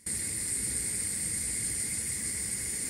stove.fire.loop
loop, fire, stove